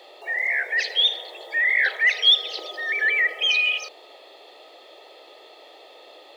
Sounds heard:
bird, wild animals, animal